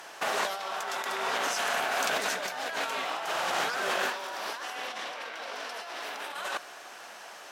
Thailand Bangkok, Grand Palace, Temple of Green Buddha crowd int large room echo temple or museum close and distant voices
Bangkok, Buddha, crowd, field-recording, Grand, Green, int, museum, Palace, temple, Thailand